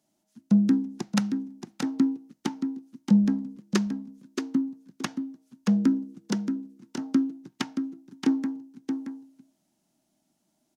Congas simple groove 1
Some bars of conga beats, stereo separated conga and quinto, close miked. A few rolls also.
pop, beat, conga, congas, salsa